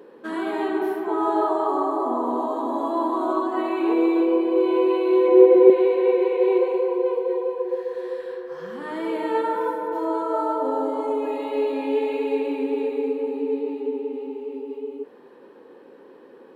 A vocal clip (2nd chorus, alternate end) from my song "falling", describing how I view death.
Recorded in Ardour with the UA4FX interface and the the t.bone sct 2000 mic.
Please note: squeaky/screechy sound heard in online stream is not in the downloadable version.